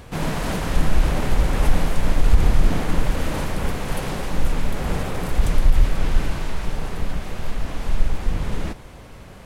Wind recorded at the end of 2016 in Canary Islands. Strong wind (thanks to the mountain), but it was recorded on the other side of a house and it wasn't that strong in that moment.
There are snorts, sorry (I haven't zeppeling), but there isn't any until 0:54. Hope it's useful for you.
Recorded with a Zoom H4n with its internal stereo mic.
Credit is optional: don't worry about it :) completely free sound.